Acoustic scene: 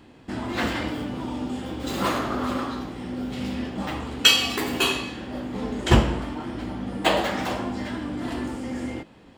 cafe